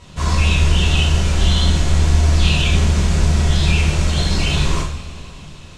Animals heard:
Downy Woodpecker, Red-eyed Vireo